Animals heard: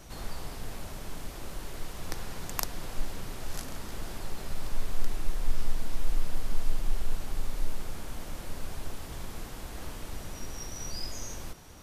Black-throated Green Warbler, Yellow-rumped Warbler